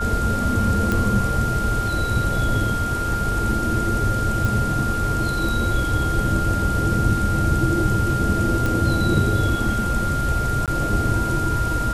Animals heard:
Black-capped Chickadee